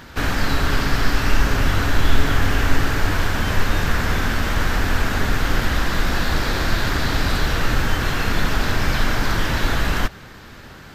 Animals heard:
Black-throated Blue Warbler, Ovenbird